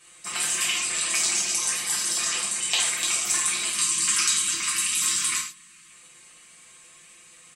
Stirring and simmering sauce on the stove. Tascam dr100 mkiii.
boiling, bubbling, cooking, hot, kitchen, sauce, simmering, stirring, stove, wet